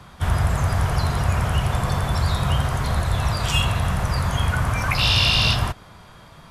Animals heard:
Common Grackle, Gray Catbird, Red-winged Blackbird, Song Sparrow